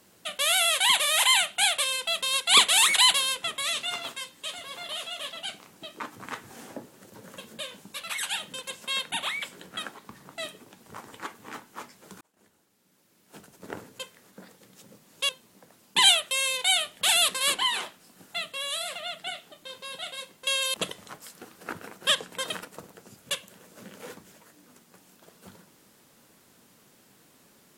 Our dog was playing with one of these squeaky toys.
puppy, dog, field-recording